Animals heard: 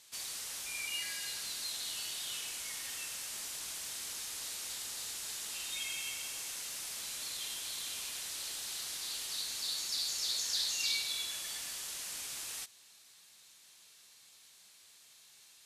Ovenbird, Veery, Wood Thrush